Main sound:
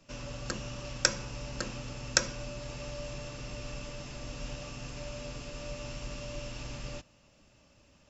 valve